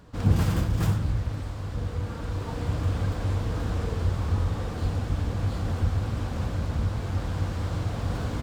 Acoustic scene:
bus